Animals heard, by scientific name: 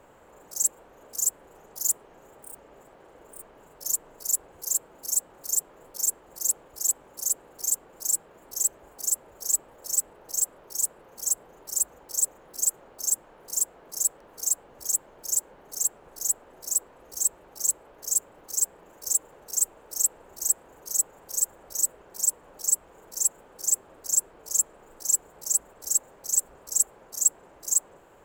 Pholidoptera aptera